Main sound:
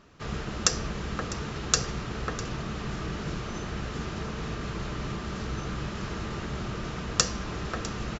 valve